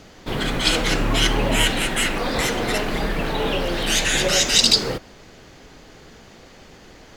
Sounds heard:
bird, wild animals, animal